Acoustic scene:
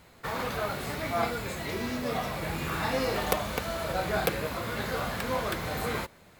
crowded indoor